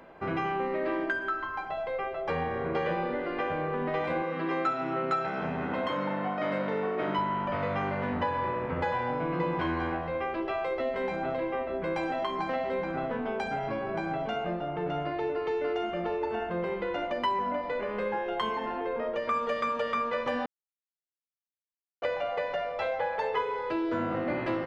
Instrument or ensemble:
solo piano